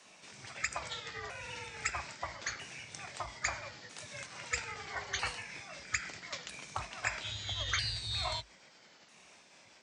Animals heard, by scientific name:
Dendropsophus nanus, Elachistocleis matogrosso, Leptodactylus podicipinus, Physalaemus albonotatus, Physalaemus cuvieri, Physalaemus nattereri